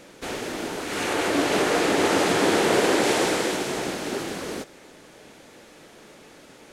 yet another farther take of sea waves crushing on the sandy beach of Sanlucar de Barrameda, Cadiz (S Spain). Olympus LS10 internal mics, protected from wind with my shirt.